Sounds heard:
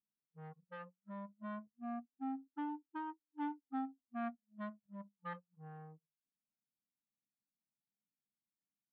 wind instrument and woodwind instrument, musical instrument, music